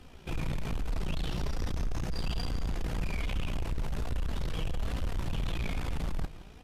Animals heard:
Black-throated Green Warbler, Red-eyed Vireo, Tufted Titmouse